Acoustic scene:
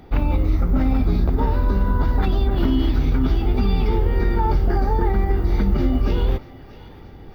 car